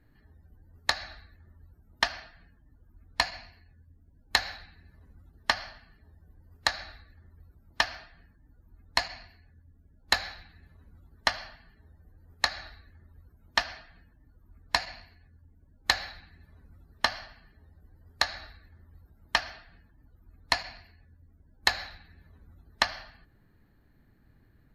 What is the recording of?
metronome saund,recorded on the zoom h5 at home
metronome, timer